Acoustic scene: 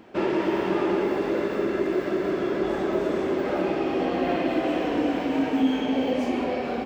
subway station